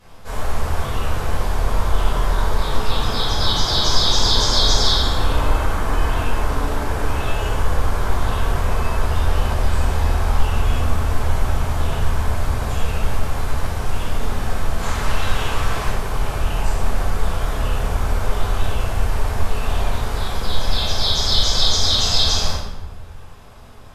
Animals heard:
Ovenbird, Red-breasted Nuthatch, Red-eyed Vireo